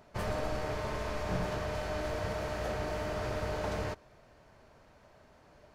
garbage collection
the garbage car stops for collecting garbage, goes to the next house and stops again for collecting garbage
can, car, engine, garbage, lorry, truck